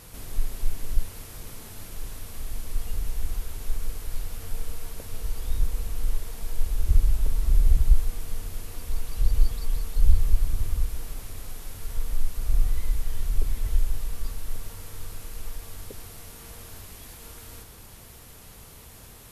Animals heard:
Erckel's Francolin, Hawaii Amakihi